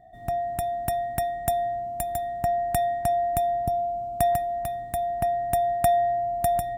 wine glass
Glass hitting glass rhythmically. Recorded using mono microphone and ensemble. No post processing
wineglass, toast, glass, MTC500-M002-s14